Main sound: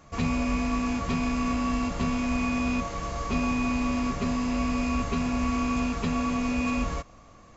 slide rail